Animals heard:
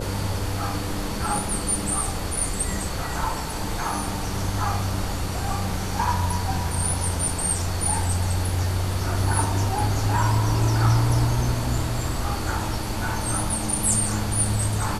Chestnut-capped Brushfinch